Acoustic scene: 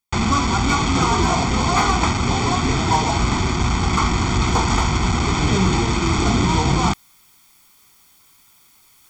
restaurant